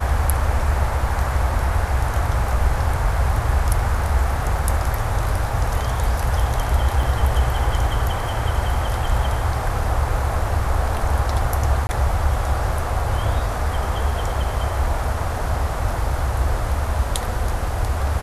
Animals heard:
Northern Cardinal